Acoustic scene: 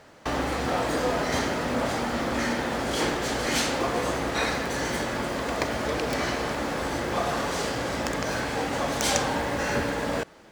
restaurant